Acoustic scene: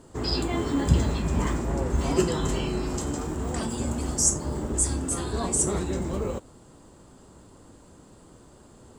bus